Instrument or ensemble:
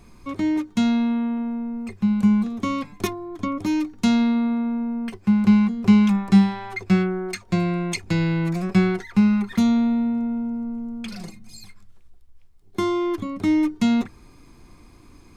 acoustic guitar